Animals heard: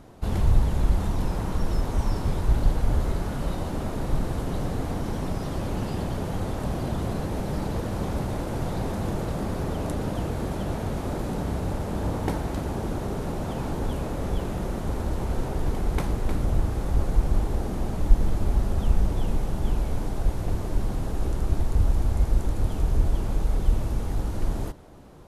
Northern Cardinal, Red-winged Blackbird